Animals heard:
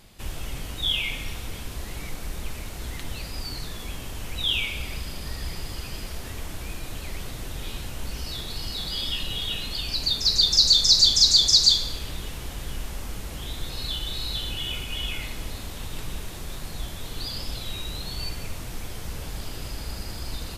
Eastern Wood pewee, Ovenbird, Pine Warbler, Rose-breasted Grosbeak, Veery